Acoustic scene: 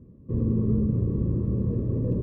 subway